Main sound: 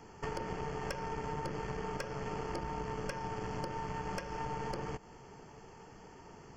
valve